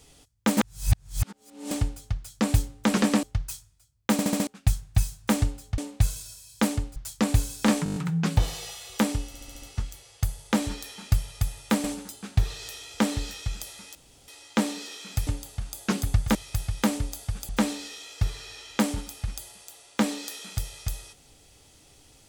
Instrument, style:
drum kit, funk